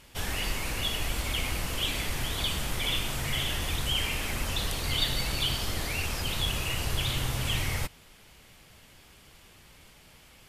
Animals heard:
American Robin, Hermit Warbler